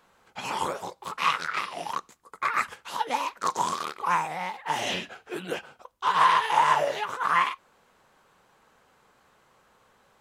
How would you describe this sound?
Mix of zombie groans screams
scream, groan, zombie